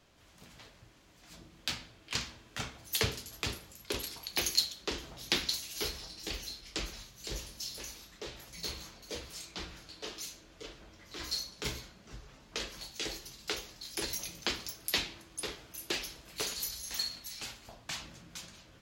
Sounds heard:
footsteps, keychain